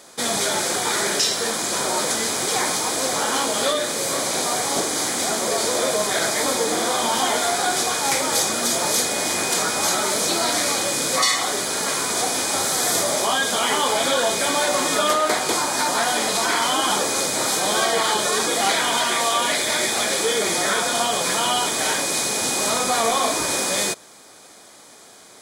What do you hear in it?
HK fish market
Ambient sound from a small indoor fish market in Hong Kong. The high-pitched tone is not a recording fault; it was actually present in the space. I pulled it down quite a bit using EQ as it was actually much louder on the scene.
Asia, market, Chinese, fish-market, Hong-Kong, fish, China